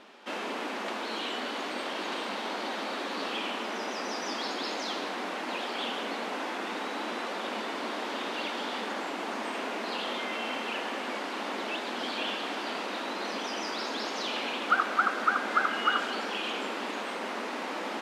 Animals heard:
American Crow, Blackburnian Warbler, Chestnut-sided Warbler, Eastern Wood pewee, Ovenbird, Red-eyed Vireo, Wood Thrush